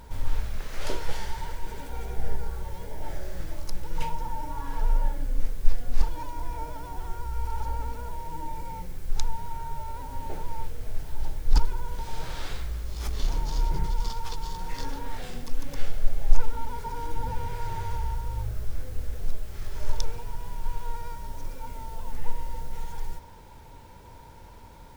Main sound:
mosquito